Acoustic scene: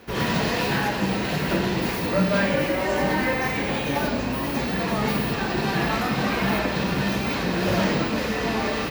cafe